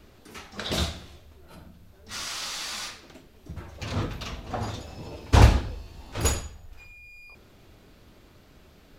Bus Closing Door
We are inside a bus. Outside, a silent square, sunday morning. The driver let us record from the inside and closed the door for us
barcelona, bus, closing, door